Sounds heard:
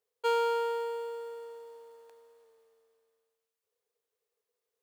acoustic guitar, guitar, plucked string instrument, musical instrument, music